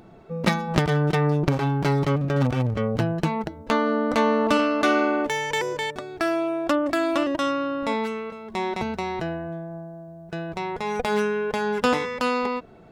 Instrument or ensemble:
acoustic guitar